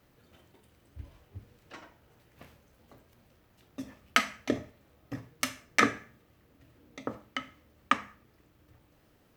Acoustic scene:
kitchen